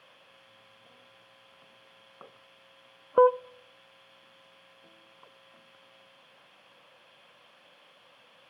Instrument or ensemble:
electric guitar